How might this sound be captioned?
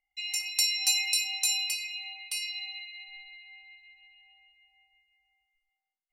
Recording of a hand bell being rung. Good for old house pull-type bell etc
old-door-bell, school-bell, hand-bell